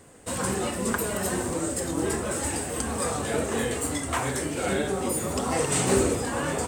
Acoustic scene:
restaurant